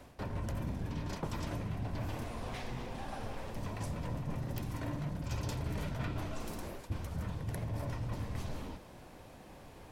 Books cart
Sound produced when you move the cart to carry library books. This sound was recorded in the library of UPF.
books, campus-upf, cart, library, UPF-CS13